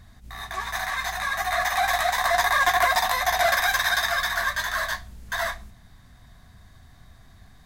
Toy phone makes squawking sound as it rolls along, recorded rolling past stationary mics, from left to right. Consistent speed, erratic towards the end.